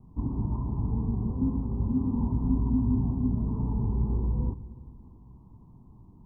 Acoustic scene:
crowded indoor